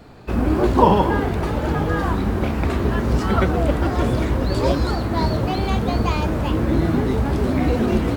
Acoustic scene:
residential area